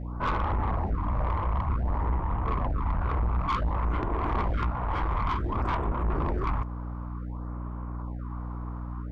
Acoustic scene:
park